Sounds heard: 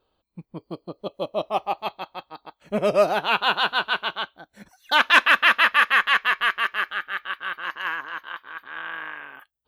laughter, human voice